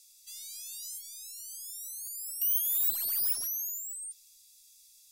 high frequencies G#3
This sample is part of the "K5005 multisample 20 high frequencies"
sample pack. It is a multisample to import into your favorite sampler.
It is a very experimental sound with mainly high frequencies, very
weird. In the sample pack there are 16 samples evenly spread across 5
octaves (C1 till C6). The note in the sample name (C, E or G#) does
indicate the pitch of the sound. The sound was created with the K5005
ensemble from the user library of Reaktor. After that normalizing and fades were applied within Cubase SX.
weird, experimental, reaktor, multisample